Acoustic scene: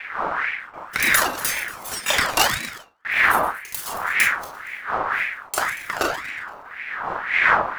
kitchen